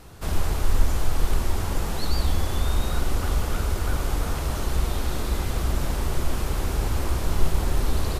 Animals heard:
Eastern Wood pewee, Pine Warbler